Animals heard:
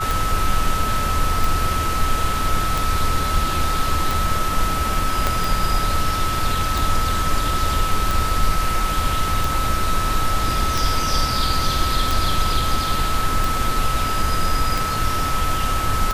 Black-throated Green Warbler, Louisiana Waterthrush, Ovenbird